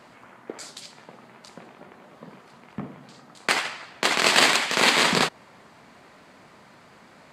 fireworks, outdoors, 2014-2015, 9 30 PM
Recorded 9:30 PM. A lot more fireworks! Some cars passing by. Recorded with my iPhone. Happy new year from Hawaii.
2015, car, cars-passing-by, new-years